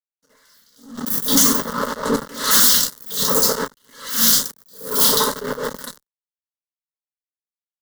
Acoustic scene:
restroom